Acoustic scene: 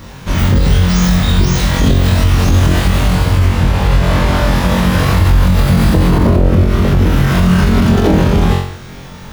street